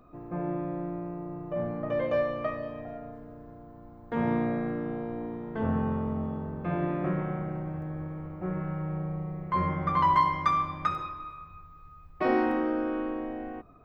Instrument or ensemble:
solo piano